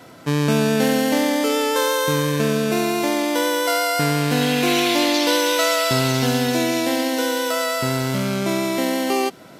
arpegio01 loop
A simple chiptune arpeggio sound of reminiscence.
8bit, arpeggio, loop, reminiscence, synth